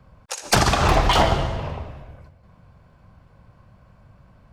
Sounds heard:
explosion